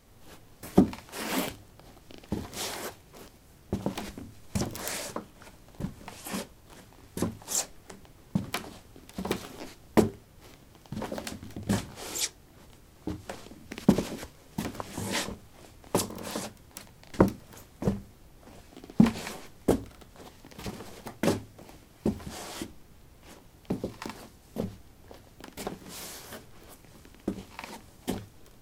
wood 15b darkshoes shuffle
Shuffling on a wooden floor: dark shoes. Recorded with a ZOOM H2 in a basement of a house: a large wooden table placed on a carpet over concrete. Normalized with Audacity.
footstep, footsteps, step, steps